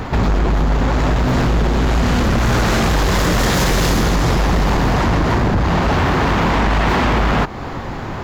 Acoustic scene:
street